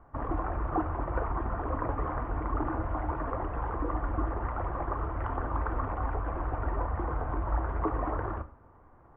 Running Stream with rocks splashing, rubbing, gravel, walking
Recorded with an iPhone SE. A soothing steady stream with some nearby pebbles being lightly tossed into the water. Some rubbing of hands & rocks, and light walking on nearby stones. Some light humming from a nearby road.
Thank you for using my sound for your project.
splash, crunch, plunk, pebbles, river, relaxing, nature, creek, soothing, walking, gentle, flow, relax, flowing, ambient, rocks, water, water-flow, stream, field-recording, babbling, brook, stones, rubbing